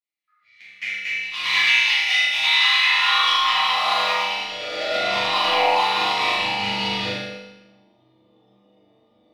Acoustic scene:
restroom